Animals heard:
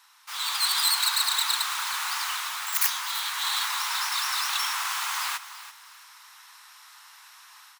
Green-tailed Towhee, Mountain Chickadee, Yellow-rumped Warbler